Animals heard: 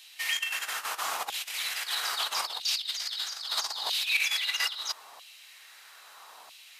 Ovenbird, Wood Thrush